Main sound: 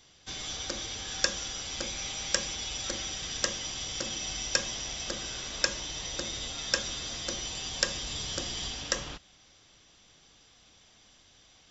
valve